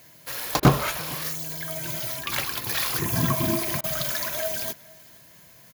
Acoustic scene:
kitchen